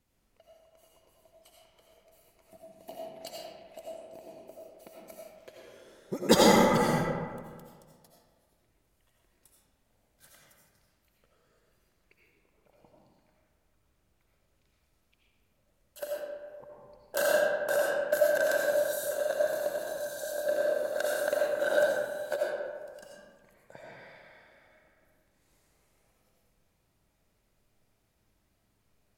Sucking on straw
Draining the last bit of drink out of a glass with a straw. Neutral internal background. Recorded with Zoom H1. Another sound effect from the makers of Release The Clowns Sketch Comedy Podcast.
field-recording, water